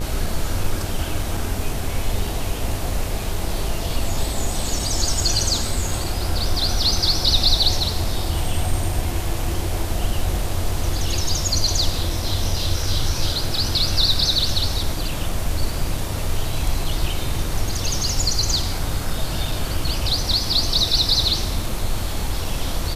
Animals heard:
Black-and-white Warbler, Chestnut-sided Warbler, Eastern Wood pewee, Golden-crowned Kinglet, Hermit Thrush, Mourning Warbler, Ovenbird, Red-eyed Vireo